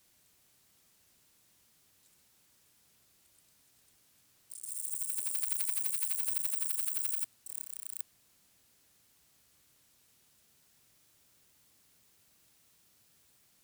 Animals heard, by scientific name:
Parnassiana gionica